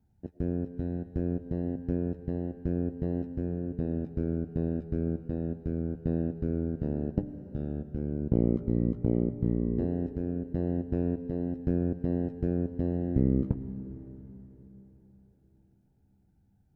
Song2 BASS Fa 4:4 80bpms
Bass, 80, rythm, Fa, Chord